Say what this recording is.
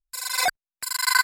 plain vintage digital counters in the 80s style.
scoring, computer, vintage